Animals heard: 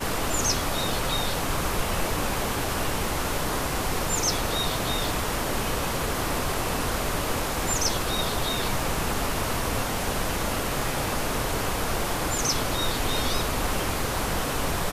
Green-tailed Towhee, Mountain Chickadee